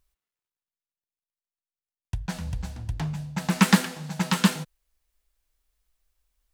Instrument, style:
drum kit, pop